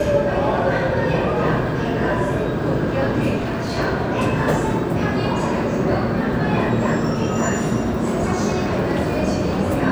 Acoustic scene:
subway station